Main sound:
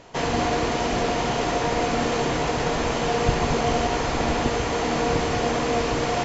fan